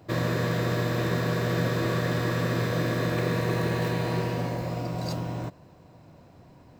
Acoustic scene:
kitchen